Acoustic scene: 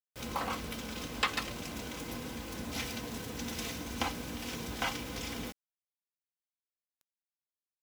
kitchen